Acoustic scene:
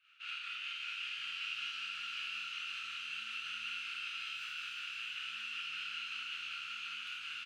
residential area